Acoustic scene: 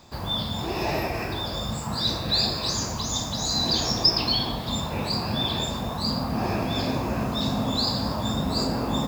park